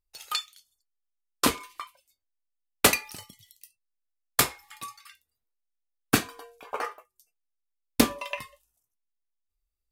Foley Impact Smash Tiles Stereo
Impact/Smash of Tiles (x6).
Gears: Tascam DR05
smash, destroy, ceramic, ground, tiles, crush, impact, dropping, shatter, destruction, drop, tile, breaking, break, crash